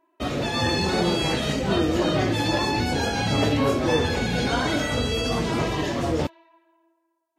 An ambient from a restaurant.